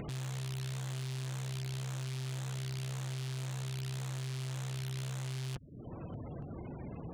Detuned Sawtooths C1
Detuned sawtooths good to make bass sounds
Sylenth1, 128, Detuned, C1, Sawtooths